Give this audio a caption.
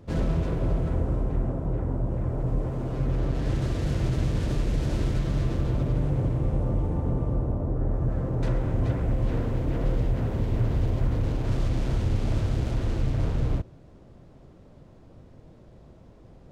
Dark Dramatic Scandinavian Atmo Background
Ambient, Atmo, Atmosphere, Background, Cinematic, Dark, Dramatic, Drone, Eery, Film, Ghost, Ghostly, Hill, Hit, Horror, Mood, Movie, Scandinavian, Scary, Sound, Sound-Design, Spoky, Thriller